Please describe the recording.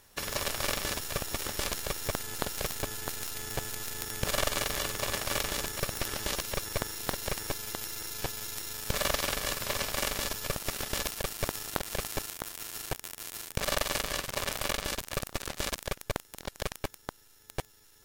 Sounds made by an unearthly creature... All sounds were synthesized from scratch.